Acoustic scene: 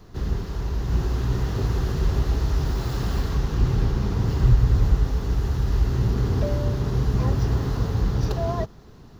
car